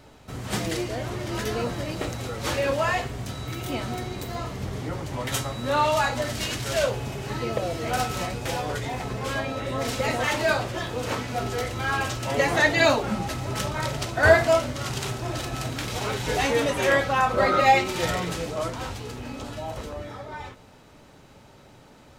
Soundscape of a fast food restaurant. Recorded at a McDonald's at lunchtime, in Louisville, KY.